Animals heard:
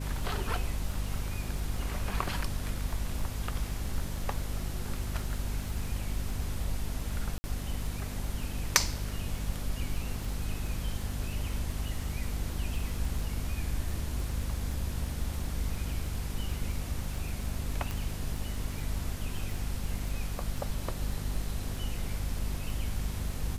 American Robin